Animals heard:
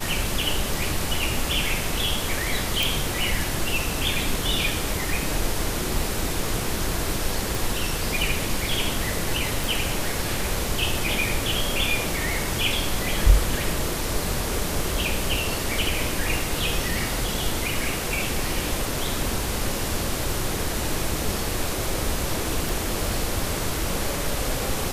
Black-headed Grosbeak